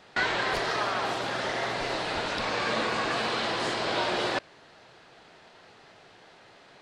Inside the Smithsonian Museum of Racism and Genocide recorded with DS-40 as the left microphone mysteriously stopped working and salvaged as a monophonic recording in Wavosaur.